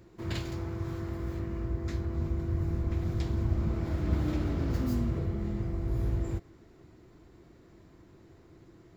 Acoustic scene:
bus